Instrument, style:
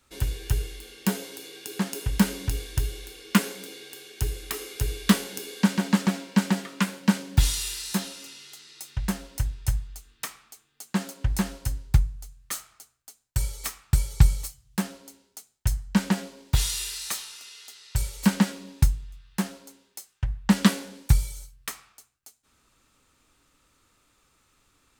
drum kit, rock